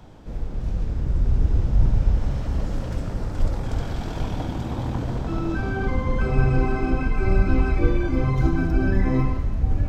In Bruges, a street performer with a hand-wound barrel organ
street-singer, street, barrel-organ, organ, bruges